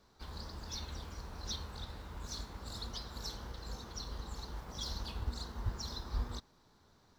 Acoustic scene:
park